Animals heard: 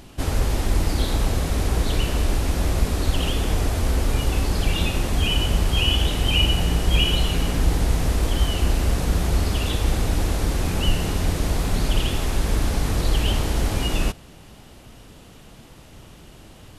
American Robin, Red-eyed Vireo